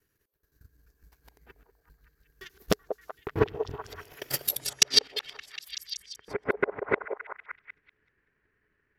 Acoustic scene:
kitchen